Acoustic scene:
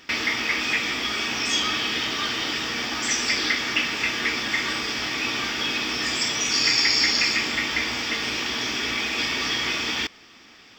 park